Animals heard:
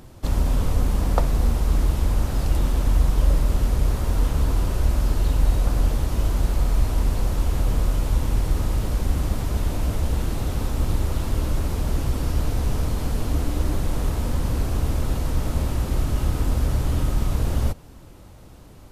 Black-throated Green Warbler